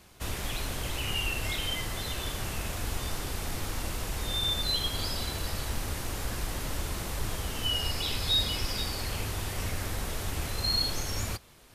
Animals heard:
Hermit Thrush, Orange-crowned Warbler